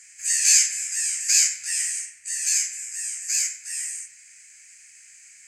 Crows-Funky mixdown
An H4N recording of a crow with echo, reverb, and an eq
bizarre, echo, birds, edited, reverb